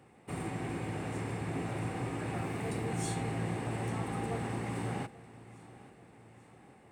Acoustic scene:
subway